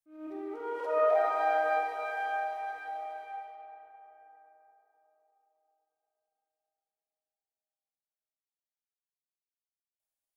Flute Musical Orgasm
Musical representation of a climax. Thanks to Emily Rose Duea for playing the flute.
climax, flute, musical, orgasm, pleasure, reverb, woodwind